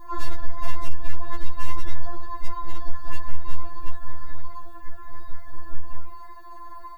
Alien Alarm
This is some ambience sound capture from Serum well the default preset that came with. I resample'd it with some reverb and Lo-FI Delay effect bring the octave down making some sound sort of alien like alarm.
Ambience, Attack, Creature, disc, documentary, dream, dreamlike, Dry, Effect, evil, fantasy, Growl, Hit, Horror, monster, Mystery, Original, psychedelic, Roar, Scary, science, Sci-Fi, Sound, soundscapes, spacious, ufo, vibrating, Zombie